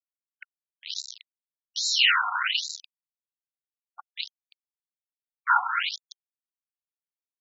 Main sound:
sigh